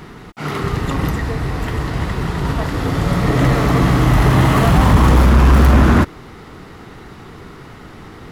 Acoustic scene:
residential area